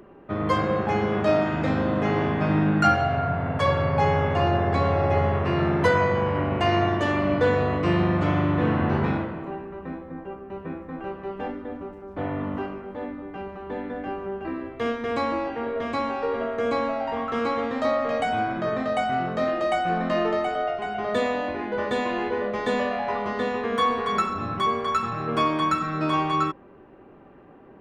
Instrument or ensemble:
solo piano